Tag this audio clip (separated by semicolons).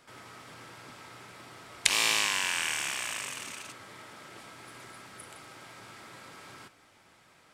low; battery; shaver